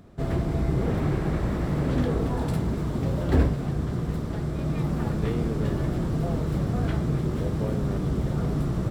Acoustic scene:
subway